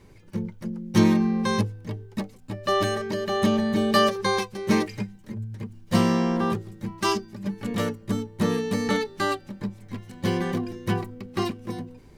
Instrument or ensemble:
acoustic guitar